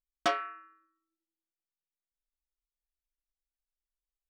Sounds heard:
snare drum, drum, percussion, musical instrument, music